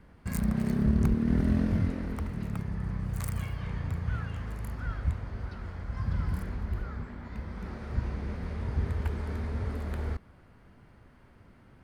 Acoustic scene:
residential area